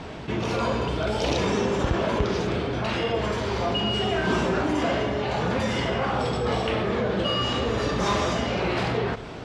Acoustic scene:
restaurant